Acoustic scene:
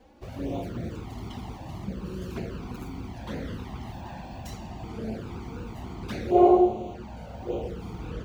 cafe